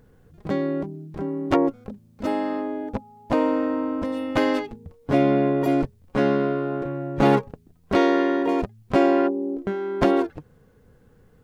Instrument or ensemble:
acoustic guitar